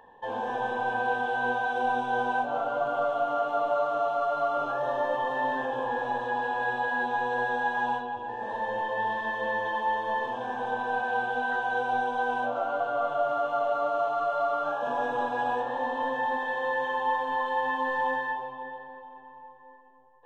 Mixed Choir 3 voices
I Played a simple cadence phrase with choir sound. First Women, then added men tenor and men base, then together all in one pack. 3 voicings. Done in Music studio.
Mixed-choir, cathedral, choir, men-women-choir